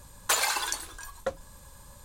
Bottle Smash FF178
1 medium pitch, loud bottle smash, hammer, liquid sloshing
bottle-breaking, medium-pitch